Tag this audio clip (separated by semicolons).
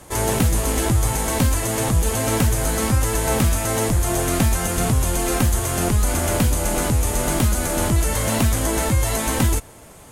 analog; arturia; chip; chiptune; dance; digital; edm; electro; electronic; experiemental; glitch; hardware; house; korg; live; lofi; loop; novation; synth; synthwave; techno; trance